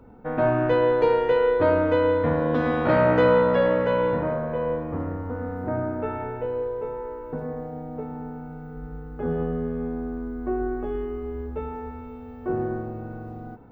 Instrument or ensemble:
solo piano